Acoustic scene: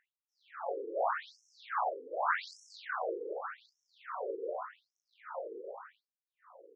street